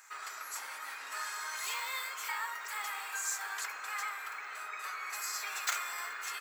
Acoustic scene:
car